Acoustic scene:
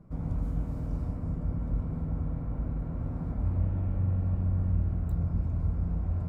car